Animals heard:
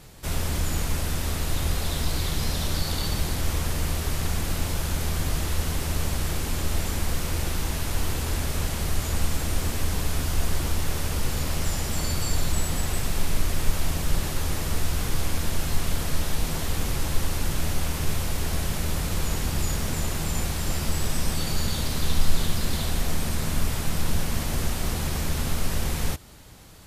Black-throated Green Warbler, Golden-crowned Kinglet, Ovenbird